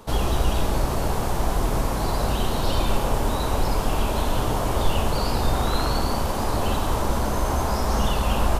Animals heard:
Black-throated Green Warbler, Eastern Wood pewee, Red-eyed Vireo